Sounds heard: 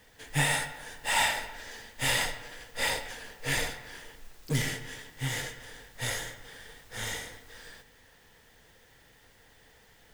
human voice, breathing, respiratory sounds